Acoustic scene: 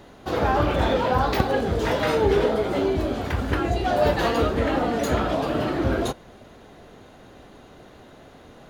restaurant